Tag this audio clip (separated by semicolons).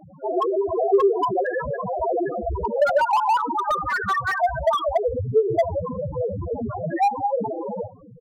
skateboard; field-recording; Szczepin